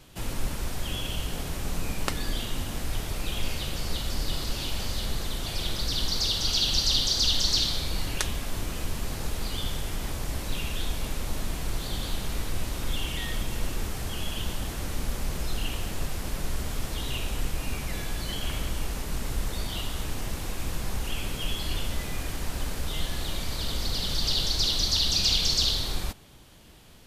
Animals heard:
Ovenbird, Red-eyed Vireo